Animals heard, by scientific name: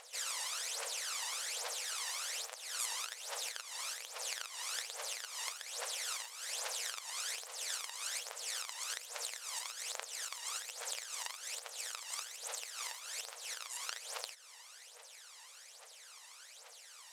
Platycleis albopunctata